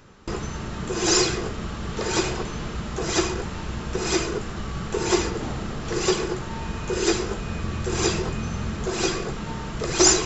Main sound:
slide rail